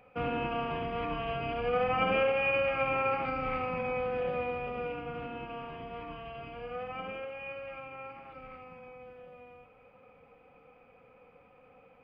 A man cries out in anguish - a sound I made from a simple vocal sample with granular synth processing to stretch and repeat - part of my Strange and Sci-fi 2 pack which aims to provide sounds for use as backgrounds to music, film, animation, or even games.
fear, music, pain, processed, cry, voice, siren, electro, man, anguish, ambience